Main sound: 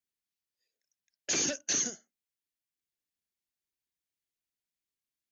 cough